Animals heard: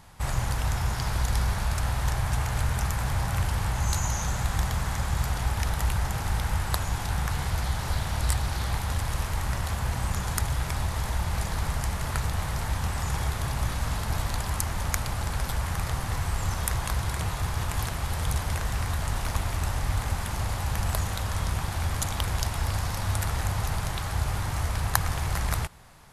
Blue-winged Warbler